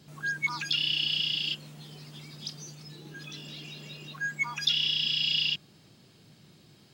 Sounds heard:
bird, wild animals, animal